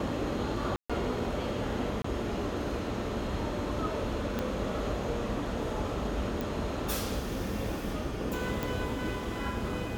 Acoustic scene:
subway station